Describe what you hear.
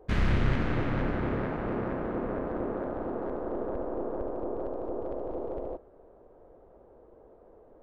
synthetic industrial sounddesign